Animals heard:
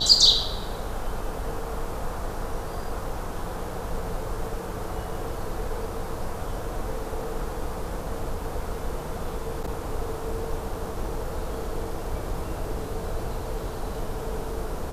Ovenbird